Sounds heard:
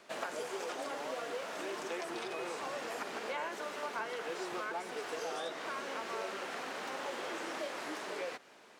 crowd, conversation, human group actions, speech, human voice